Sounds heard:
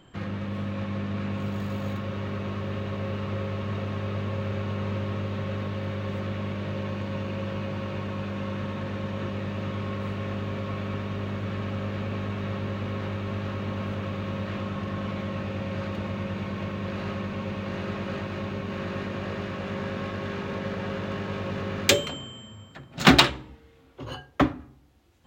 cutlery dishes, microwave